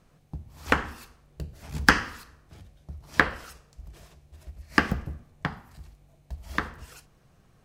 Cutting Zucchini
Just a big zucchini on a wooden cutting board getting cut by a big knife. Zoom H2 recording.